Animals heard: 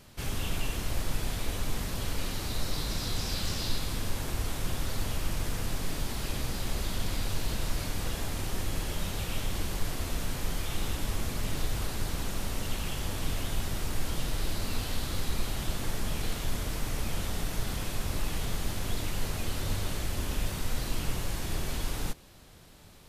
Ovenbird, Red-eyed Vireo